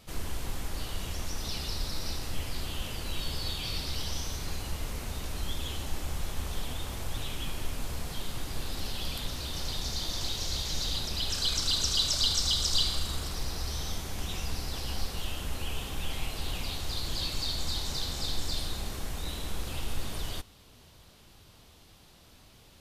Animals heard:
Black-throated Blue Warbler, Chestnut-sided Warbler, Ovenbird, Red Squirrel, Red-eyed Vireo, Scarlet Tanager